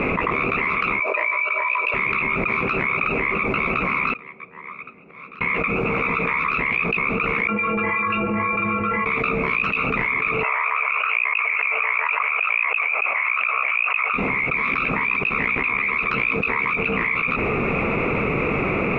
sherman frogs 11 04mar2010
Recorded March 4th, 2010, just after sunset.